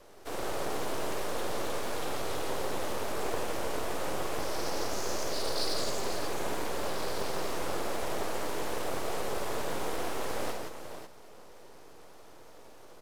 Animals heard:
Black-throated Blue Warbler, Black-throated Green Warbler, Ovenbird